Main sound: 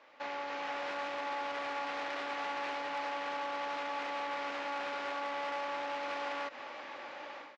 fan